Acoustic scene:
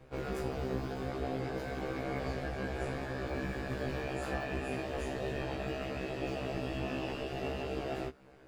subway